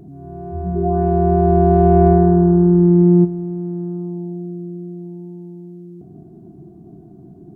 tubular system G#1
This sample is part of the "K5005 multisample 11 tubular system" sample
pack. It is a multisample to import into your favorite sampler. It is a
tubular bell sound with quite some varying pitches. In the sample pack
there are 16 samples evenly spread across 5 octaves (C1 till C6). The
note in the sample name (C, E or G#) does not indicate the pitch of the
sound. The sound was created with the K5005 ensemble from the user
library of Reaktor. After that normalizing and fades were applied within Cubase SX.
bell, experimental, multisample, reaktor, tubular